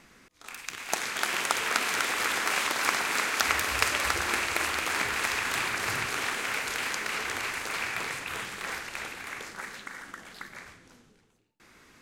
220625-08 FR Applause
Applause in a medium sized theatre / concert hall (8th file).
Sample extracted from the video of the last biennial show held by the school in which my daughter is learning ballet.
Fade in/out applied in Audacity.